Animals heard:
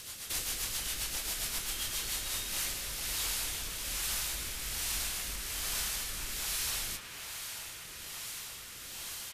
Hermit Thrush